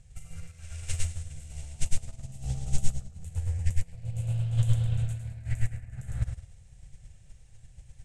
Game loop for RPG game music (long loop). Create use Garageband and World Music and Remix Tools Jam Pack. 2013.01.15 07:17